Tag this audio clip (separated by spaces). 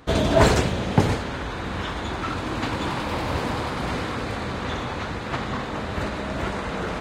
ambient-ate-208 croatia dpa-4017 ms-stereo pass-by sd-552 stereo tram tram-pass-by urban zagreb